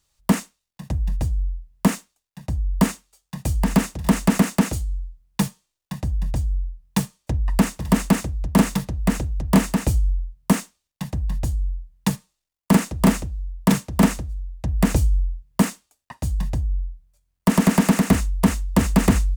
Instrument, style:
drum kit, hiphop